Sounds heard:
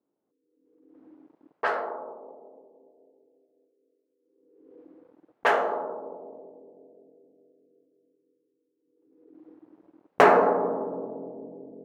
drum, percussion, musical instrument, music